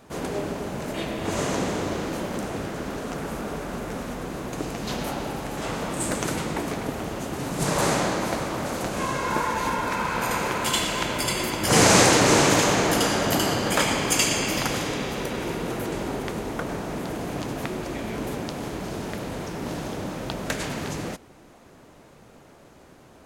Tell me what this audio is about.
recorded with a olympus LS-11 in the cathedral of cologne